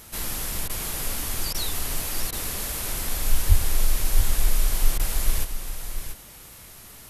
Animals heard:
Hawaii Amakihi